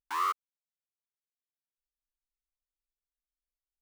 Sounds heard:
alarm